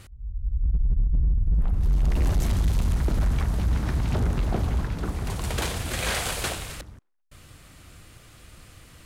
quake and break
an earthquake that ripples through from far away and then makes the roof of a house crack and cave in
Used Audacity to manipulate a couple different sounds to create the rumble of the earthquake. Then I added the cracking noise in the same program from a different effect (wood breaking).
debris, earthquake, roof-cave-in